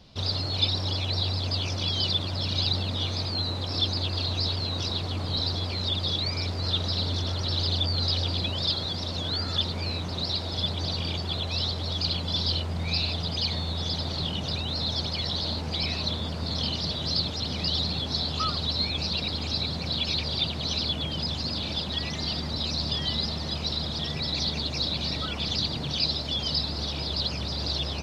07.Morning-at-Pwll-Caerog
Recording on the Pwll Caerog campsite in the morning, during the summer.
birdsong, field, field-recording, sparrows